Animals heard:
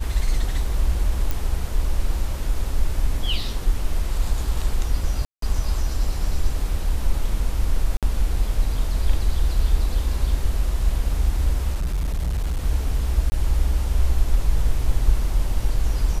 Nashville Warbler, Ovenbird, Red-eyed Vireo